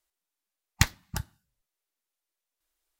TV OFF SWITCH
A televison (tv) switch.
click, domesticclunk, electric, electricity, off, switch, switches, television, tv